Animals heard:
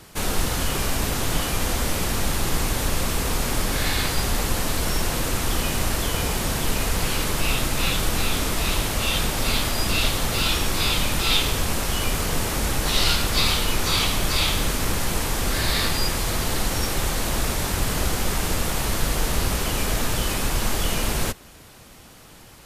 American Robin, Steller's Jay, Townsend's Warbler